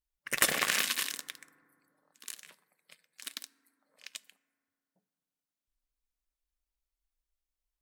After the foot crushes the crackly thing, more pressure is applied (3 times) to achieve more crackles. This is actually a half egg-shell, but use your imagination What else might it be? See the pack description for general background.
bug, crack, crackle, crunch, crush, eggshell, egg-shells, grit, quash, smash, smush, squash, squeeze, squish